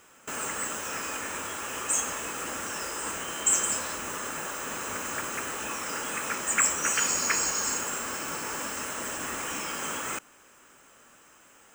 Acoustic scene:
park